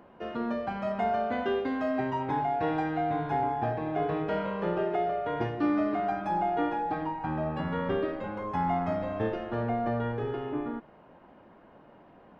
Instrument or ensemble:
solo piano